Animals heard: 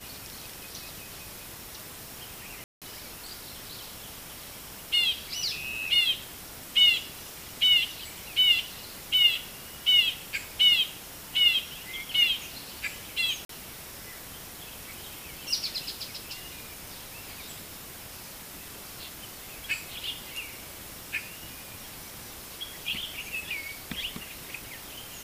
Red-fronted Barbet, Speckled Mousebird, White-bellied Go-away-bird